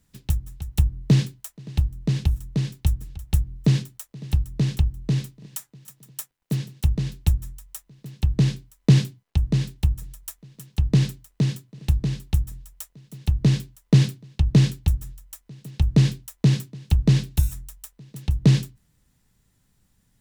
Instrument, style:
drum kit, funk